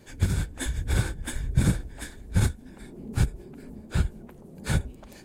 Running while breathing heavily.
run, male, boy, gasp, walk, OWI, man, sigh, tired